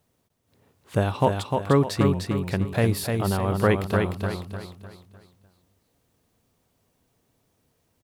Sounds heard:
speech, human voice